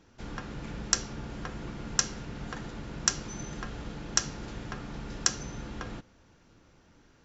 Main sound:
valve